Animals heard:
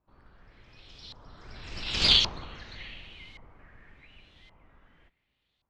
Eastern Wood pewee, Ovenbird, Red-eyed Vireo, Rose-breasted Grosbeak, Veery